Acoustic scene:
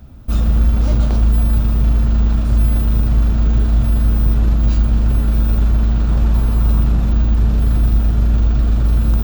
bus